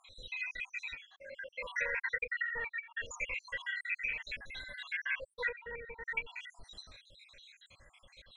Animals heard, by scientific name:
Adenomera diptyx, Physalaemus albonotatus